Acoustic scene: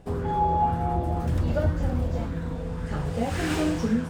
bus